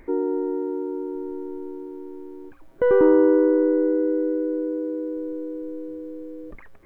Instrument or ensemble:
electric guitar